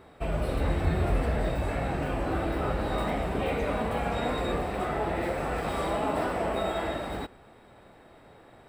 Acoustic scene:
subway station